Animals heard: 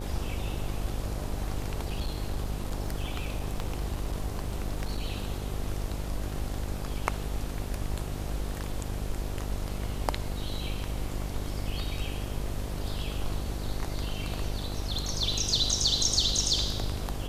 Ovenbird, Red-eyed Vireo